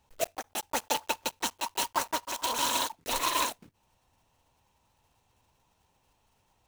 A guy getting choked.
male, person, choke